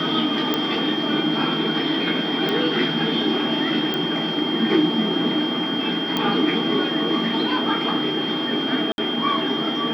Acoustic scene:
park